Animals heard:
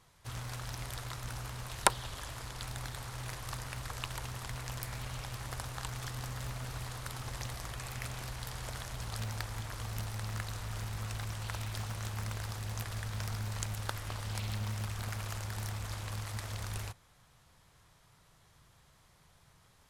Black-capped Chickadee, Wood Thrush